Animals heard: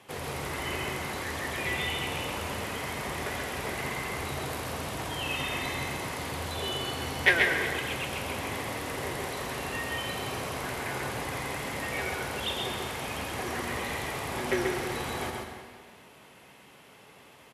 American Robin, Wood Thrush